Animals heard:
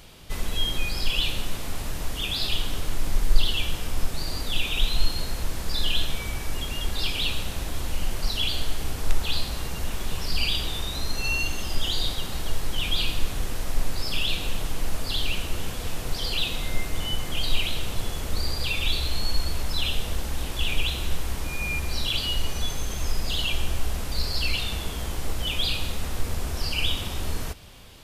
Black-throated Green Warbler, Eastern Wood pewee, Hermit Thrush, Red-eyed Vireo